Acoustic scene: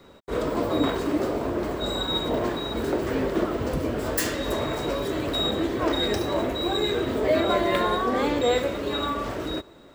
subway station